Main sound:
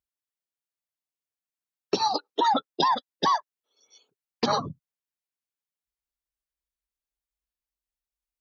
cough